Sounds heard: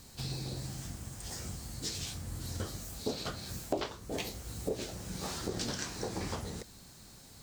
footsteps